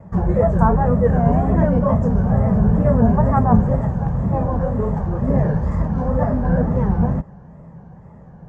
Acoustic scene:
bus